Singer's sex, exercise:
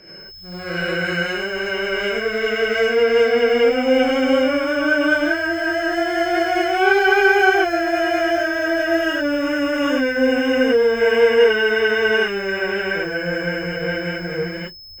male, scales